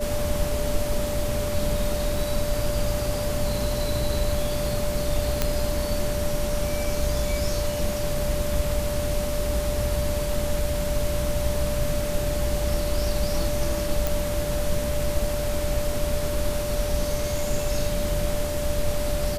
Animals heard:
Hermit Thrush, Northern Parula, Winter Wren